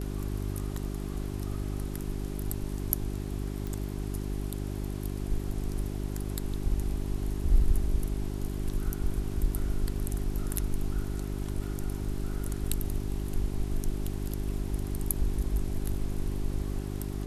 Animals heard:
American Crow